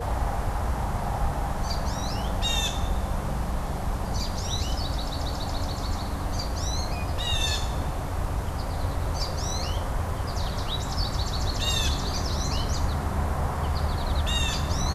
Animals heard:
American Goldfinch, Blue Jay